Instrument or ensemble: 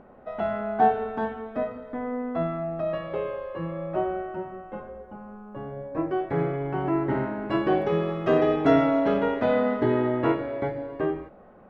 solo piano